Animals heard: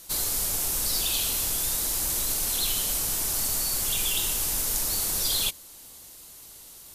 Black-throated Green Warbler, Eastern Wood pewee, Red-eyed Vireo